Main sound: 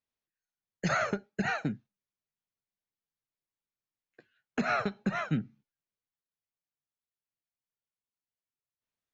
cough